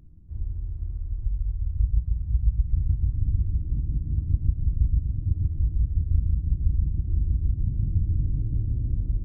Metal Board Wobble Stretch Ambience
A stretched out sample of a big wobbling metal board, good for spooky ambiences.
Stretch, Ambience, Metal, Board, Wobble